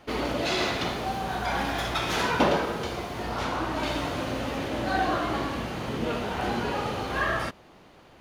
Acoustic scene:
restaurant